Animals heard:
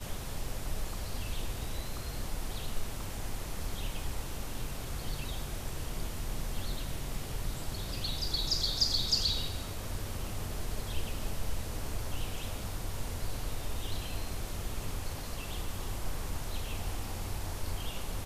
Eastern Wood pewee, Ovenbird, Red-eyed Vireo